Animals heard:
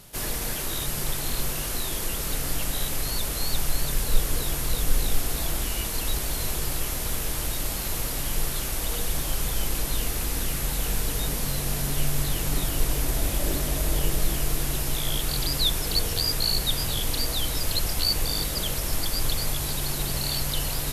Erckel's Francolin, Eurasian Skylark